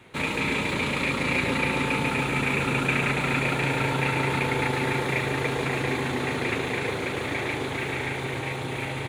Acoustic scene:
residential area